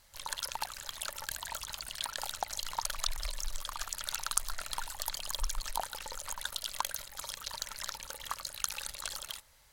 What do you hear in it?
A nice sounding stream found high up in the Goat Rocks Wilderness in Washington. It was flowing from a small patch of snow.Recorded with Zoom H4 on-board mics.